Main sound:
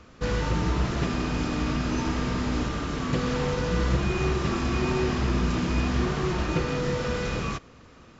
slide rail